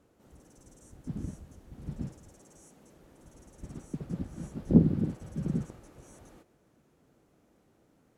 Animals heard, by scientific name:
Amphipsalta cingulata